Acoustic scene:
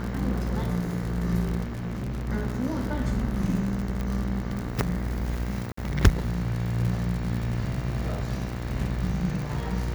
cafe